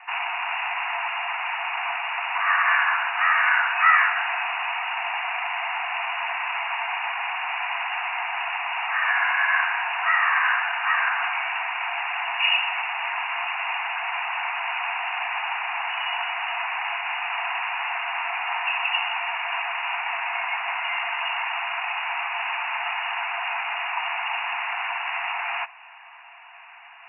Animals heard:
American Crow, Black-throated Green Warbler, Ovenbird, Red-eyed Vireo, Unknown, Winter Wren